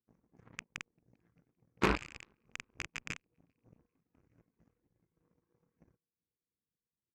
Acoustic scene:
elevator